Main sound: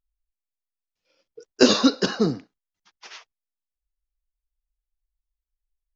cough